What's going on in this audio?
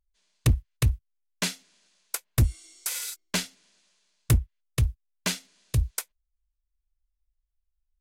beat with snare 4 4 125bpm blobby type kick fizzy hats 3456-3467
beat with snare 4 4 125bpm blobby type kick fizzy hats
drum-loop, groovy, quantized, percs, loop, beat, drum, dance